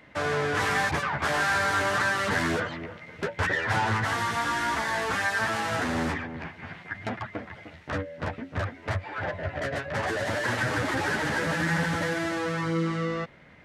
Lead Guitar Key of E
Blues, Classic, Traxis, House, Grunge, Beats, Synth, Bass, Free, Dub, Techno, Keyboards, BPM, Jam, Rock, Loops, Dubstep, Country, Backing, EDM, Music, Guitar, Rap